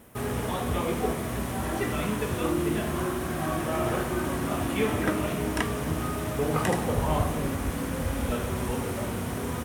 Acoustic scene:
restaurant